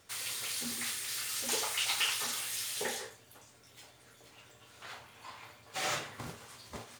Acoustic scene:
restroom